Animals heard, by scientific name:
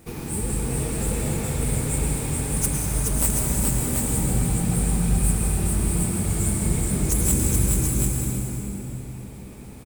Ephippiger ephippiger